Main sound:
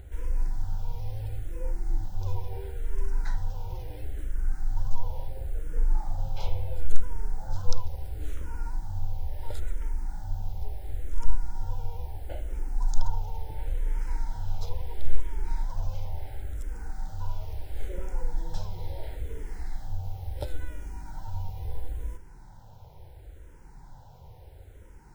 mosquito